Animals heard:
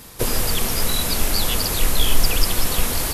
Eurasian Skylark